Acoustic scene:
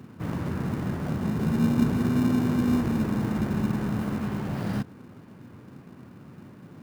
residential area